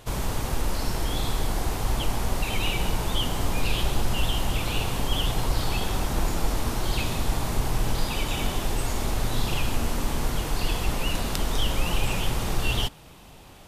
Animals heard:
Red-eyed Vireo, Scarlet Tanager